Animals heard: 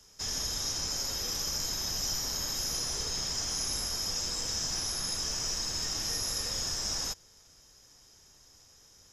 Buff-throated Woodcreeper